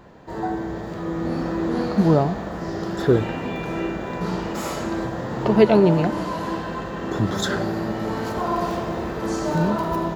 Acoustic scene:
cafe